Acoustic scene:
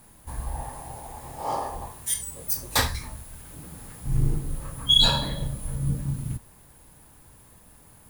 elevator